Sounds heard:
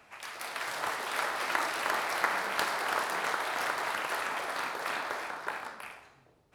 applause, human group actions